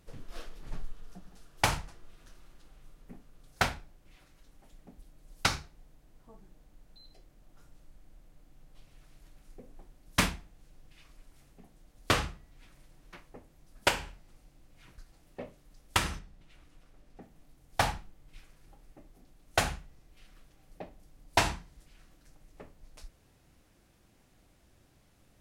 Minced meat preparation for burgers, cooking, kitchen chores
cooking, meat, minced, preparation, stressed